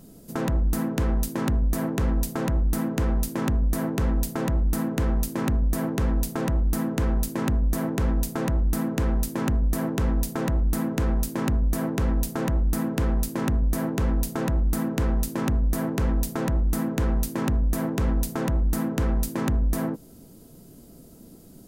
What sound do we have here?
DrumBass 80sUpdown Am 120BPM
Actually, it's a little bit of a sound package. But sharing is always good. My drum bass sounds can be used in house, nu-disco and dance pop projects. Obviously when I was listening, I felt that these sound samples were a bit nostalgic. Especially like the audio samples from the bottom of pop music early in the 2000s. There are only drum bass sound samples. There are also pad and synth sound samples prepared with special electronic instruments. I started to load immediately because I was a hasty person. The audio samples are quite lacking right now. There are not many chord types. I will send an update to this sound package as soon as I can. Have fun beloved musicians :)
nu-disco, club, loop, soundesign, house, rhytyhm, programmed, chord